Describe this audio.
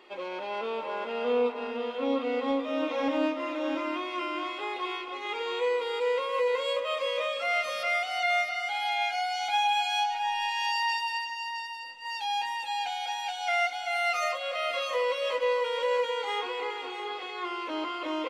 Baroque Phrases on Violin. Improvising on the Whole G Major Scale going Up and Down.